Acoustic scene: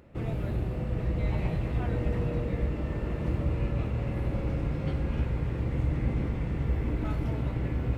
subway